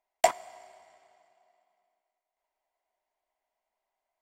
Single drop of liquid with slight reverb